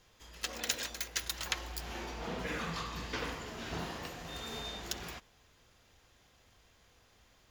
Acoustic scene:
restaurant